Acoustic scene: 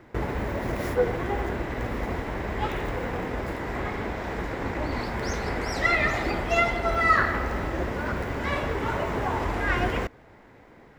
park